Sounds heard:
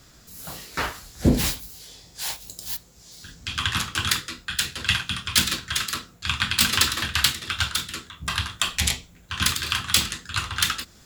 footsteps, keyboard typing